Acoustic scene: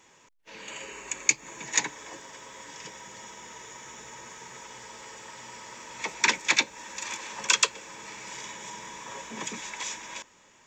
car